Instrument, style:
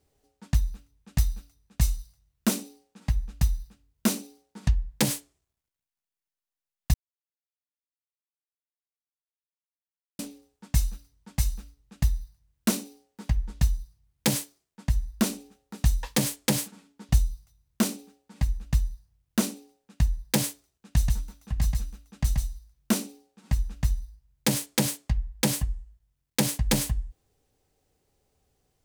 drum kit, hiphop